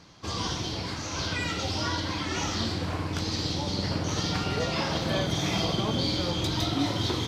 Street, traffic, a cafeteria and some noisy birds
Street with noisy birds, some traffic and a cafeteria in Kampot, Cambodia